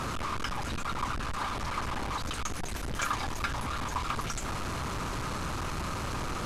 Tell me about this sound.
Water dripping, captured from under the sink. I filled the sink while holding a sponge on the drain, then let the water slowly escape down the pipe to record the texture. I do not remember if the water was warm or cold, please don't ask.